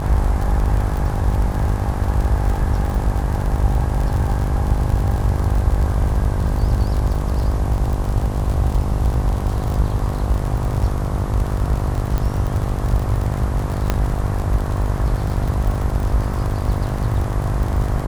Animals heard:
Yellow Warbler